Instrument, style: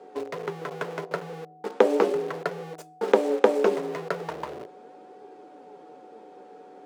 drum kit, neworleans